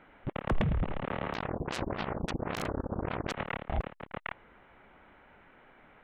13. Quirkly spittle noise.
noise, processed, electronic